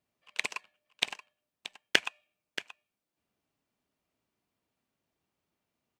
Finger pecking typing on computer keyboard
press, keyboard, key, button, click, keypress, computer